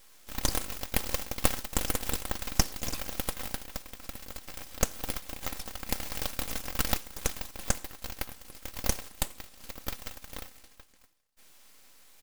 Sound of urination - Number 1